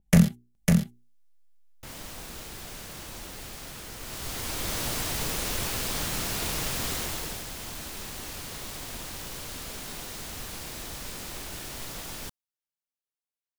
some processed drum